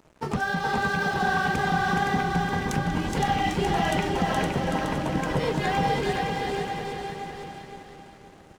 dec2016 mass sing Kenya Turkana Todonyang
mass singing of local Turcana people
under the acacia trees
africa, mass, sing